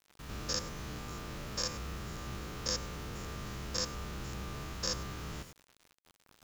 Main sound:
valve